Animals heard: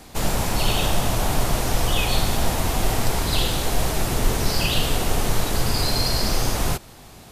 Black-throated Blue Warbler, Red-eyed Vireo, Unknown